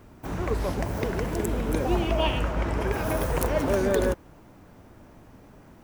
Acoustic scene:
street